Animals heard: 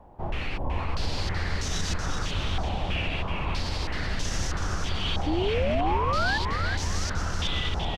Black-throated Green Warbler, Hermit Thrush, Ovenbird, Red-eyed Vireo